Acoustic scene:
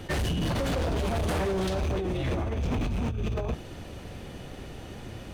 subway